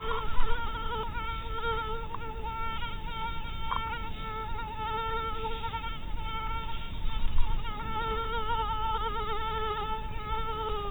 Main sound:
mosquito